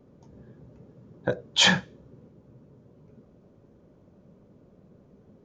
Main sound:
sneeze